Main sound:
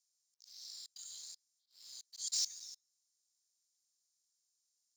sneeze